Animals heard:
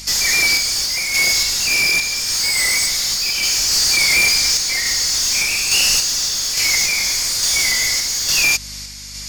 Hauxwell's Thrush, unidentified bird